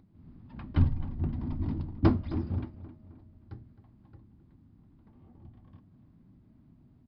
Turning door handle
As soon as I got back home I decided to record some more sounds for dare-12. These are sounds of my house that I have been wanting to record for a long time.
This is the sound of slowly turning the door handle on a door in my house. It can make quite an irritating squeaking sound. I turned the door handle much slower than I normally would for maximum effect.
Recorded with a handheld Zoom H1. 10cm away from the door handle, using the recorder's built in mics.